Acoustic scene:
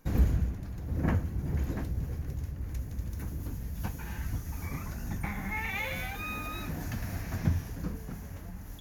bus